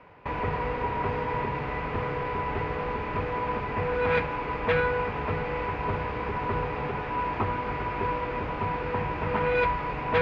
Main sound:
slide rail